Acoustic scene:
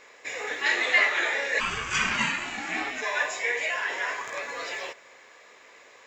crowded indoor